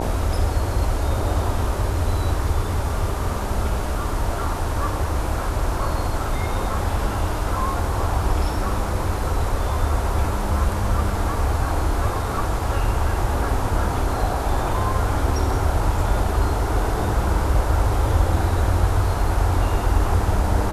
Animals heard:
Canada Goose, Hairy Woodpecker